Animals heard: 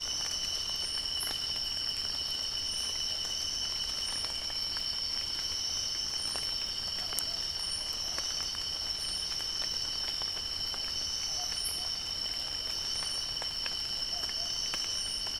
White-eared Ground-Sparrow